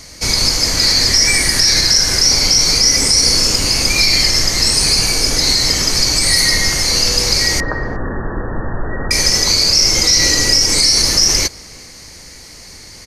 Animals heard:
Amazonian Barred-Woodcreeper, Amazonian Pygmy-Owl, Little Tinamou, Spot-winged Antshrike, unidentified bird